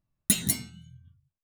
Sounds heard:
thump and thud